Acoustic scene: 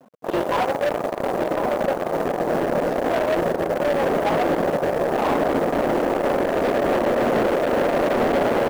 subway